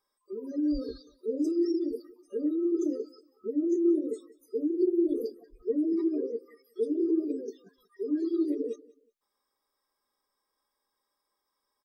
pigeon cooing (filtered) /arrullos de paloma, filtrados.
city, nature, cooing, birds, distortion, field-recording, pigeon